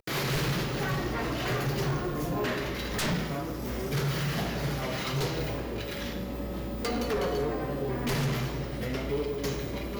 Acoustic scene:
cafe